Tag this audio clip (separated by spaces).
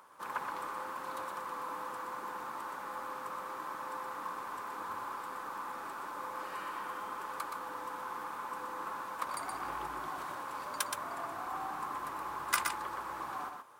automotive car field-recording